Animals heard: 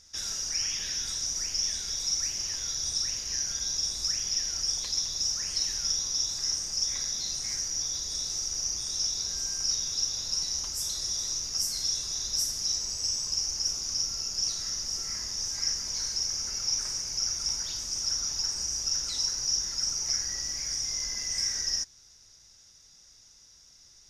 Ash-throated Gnateater, Black-faced Antthrush, Collared Trogon, Gray Antbird, Purple-throated Fruitcrow, Screaming Piha, Thrush-like Wren, unidentified bird